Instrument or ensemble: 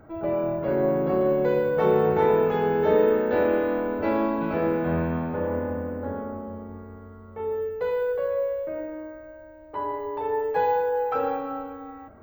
solo piano